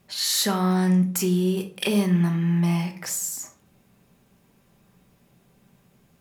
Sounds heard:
female speech and woman speaking, speech, human voice